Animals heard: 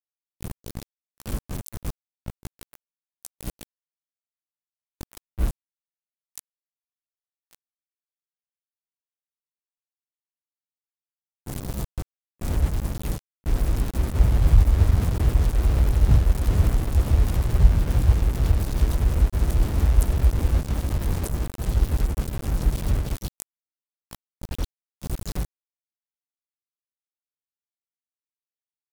Eurasian Skylark, Hawaii Amakihi